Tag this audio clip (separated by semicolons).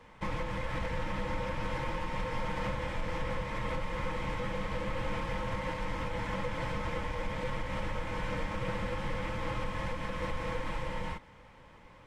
machine; indu; ambient; hum; industrial; drone; noise; background